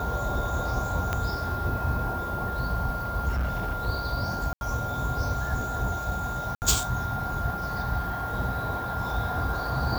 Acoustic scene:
park